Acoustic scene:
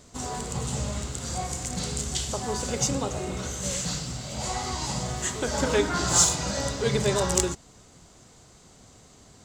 restaurant